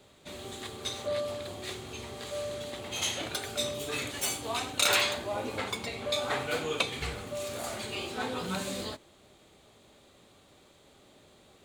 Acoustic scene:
restaurant